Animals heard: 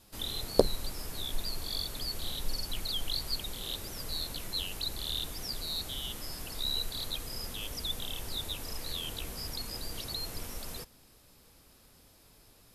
Eurasian Skylark